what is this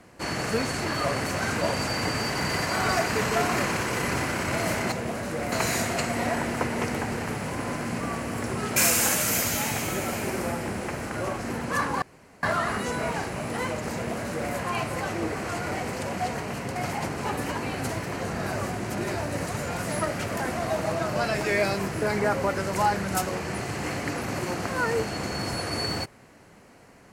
Street London Traffic People busy eq
Recording of a busy street in London. Loads of people walking about and traffic. It is the same recording as Street_London_Traffic_People_busy_no eq but this time I have applied eq to make it more usable.
Equipment used: Zoom H4, internal mics.
Location: UK, London, Euston road.
Date: 09/07/15
busy-street, field-recording, London, people, Street, talking, traffic